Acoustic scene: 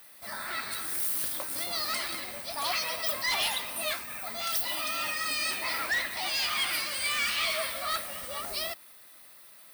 park